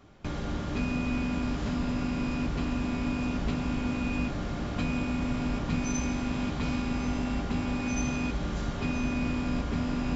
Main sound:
slide rail